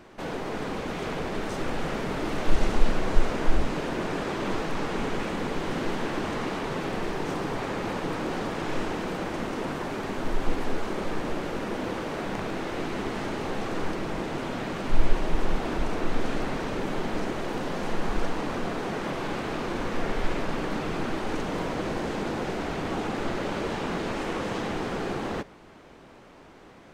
Summer Beach Storm
Ambient sound of waves on a beach during storm. August 2021. Recorded on Zoom Hn4 Pro with Rode Videomic microphone. Some wind noise despite dead cat.
Bournemouth, cliff, sea, storm, United-Kingdom, waves, wind